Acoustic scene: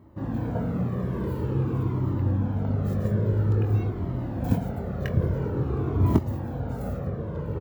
residential area